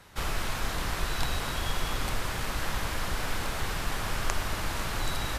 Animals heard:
Black-capped Chickadee